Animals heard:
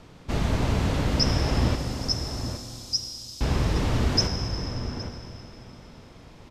White-crowned Sparrow